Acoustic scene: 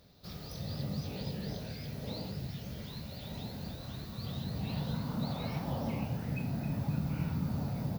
park